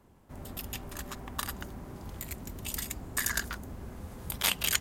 spoon on concrete
a series of takes with a spoon scraping up oatmeal on concrete. this took place because I was also recording splatter (less interesting) for some foley.
concrete, field-recording, metal, scrape, spoon